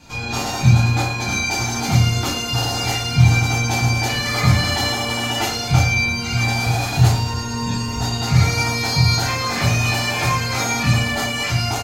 Pipes and drums playing outside a church after a funeral. No editing whatsoever. You can hear a few voices talking here and there and a little wind noise at one point, but overall it came out nice considering I recorded this on MY PHONE.
funeral, field, Bagpipes, recording